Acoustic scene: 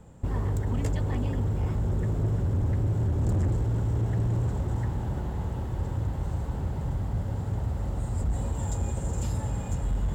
car